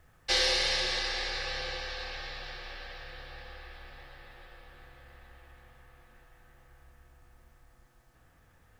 Zildjian K 17" Dark Crash Medium Thin Softer Hit - 1990 Year Cymbal
Zildjian K 17" Dark Crash Medium Thin Softer Hit
K, Zildjian, Dark, Hit, Softer, Thin, Crash, 17, Medium